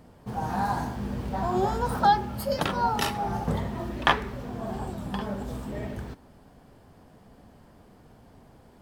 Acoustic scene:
restaurant